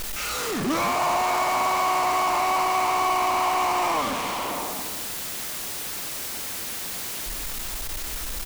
Kingly Yell - WITH reverb
Warrior aggressively yelling with added reverb.
Taken from my Viking audio drama: Where the Thunder Strikes
Check that story out here:
Never stop pluggin', am I right? haha.
I hope you this will be useful for you. Cheers~